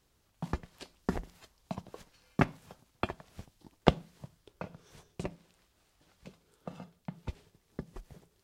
Footsteps Womans Dress Flats Shoes Ceramic Stone Tile
Footstep foley of woman's dress shoes walking on ceramic tile.
foley, footsteps, fx, sfx, sound, soundeffects, soundfx, studio